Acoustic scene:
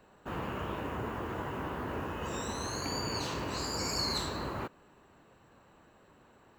park